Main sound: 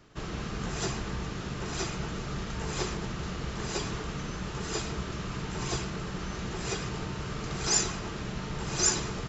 slide rail